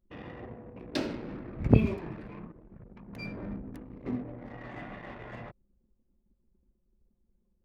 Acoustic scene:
elevator